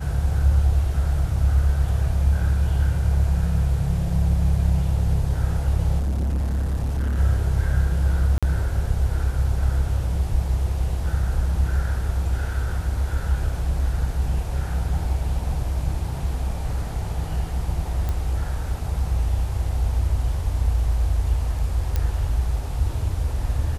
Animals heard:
American Crow